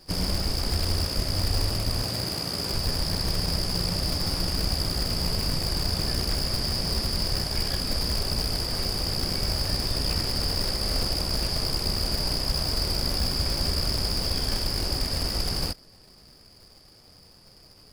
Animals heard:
American Robin